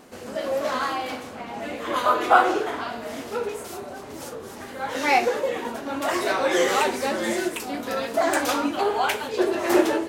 crowd int high school hallway light active